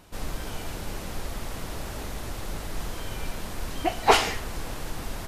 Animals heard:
Blue Jay